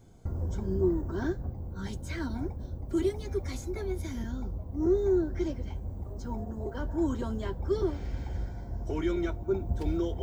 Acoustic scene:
car